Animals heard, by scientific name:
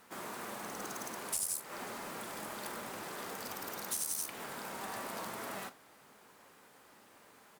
Chorthippus jacobsi